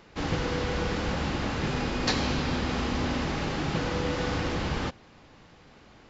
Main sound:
slide rail